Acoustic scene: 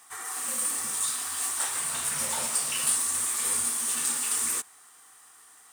restroom